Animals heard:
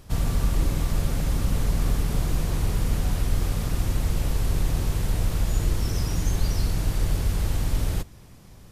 Brown Creeper